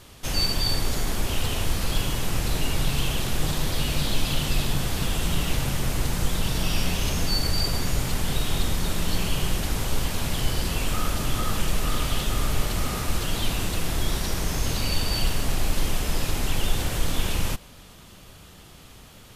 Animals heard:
American Crow, Black-throated Green Warbler, Ovenbird, Red-eyed Vireo